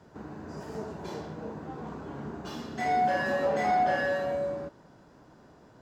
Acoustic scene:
restaurant